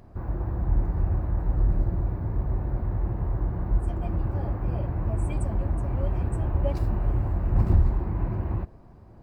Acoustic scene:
car